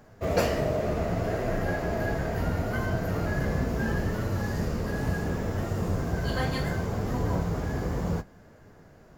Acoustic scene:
subway